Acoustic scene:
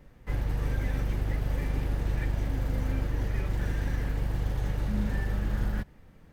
bus